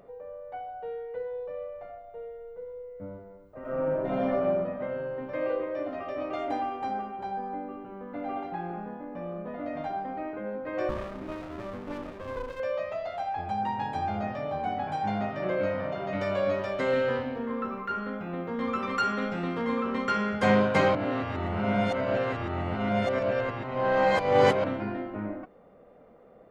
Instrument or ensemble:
solo piano